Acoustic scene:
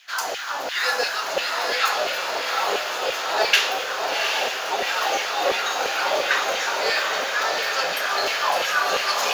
crowded indoor